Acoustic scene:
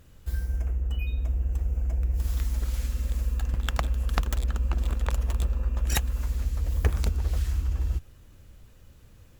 car